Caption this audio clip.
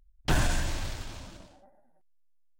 rocket fire
game, games, sounds, video